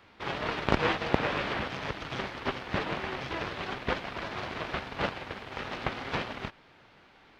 Radio Static Off Station
Some radio static, may be useful to someone, somewhere :) Recording chain Sangean ATS-808 - Edirol R09HR
noise, radio-static, short-wave, tuning